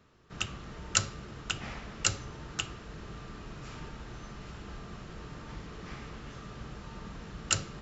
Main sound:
valve